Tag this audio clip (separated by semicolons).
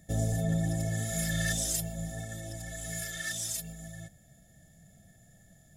ambient; dark; granular; multi-sample; multisample; synth